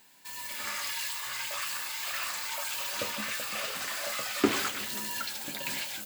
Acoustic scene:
kitchen